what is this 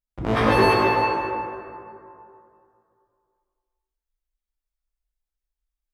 weird synth
A quirky synth note I made on a softsynth.
electric, synth